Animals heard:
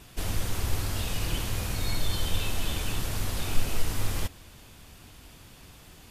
Hermit Thrush, Red-eyed Vireo